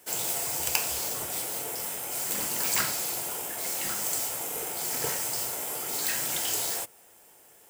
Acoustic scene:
restroom